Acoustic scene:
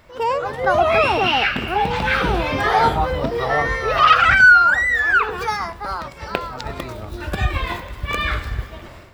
park